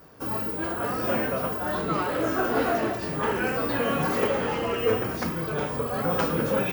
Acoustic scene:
crowded indoor